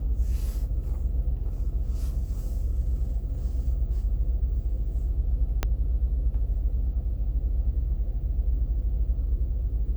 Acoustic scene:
car